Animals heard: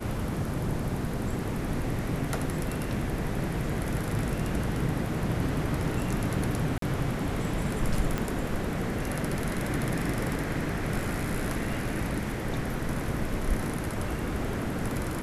Tufted Titmouse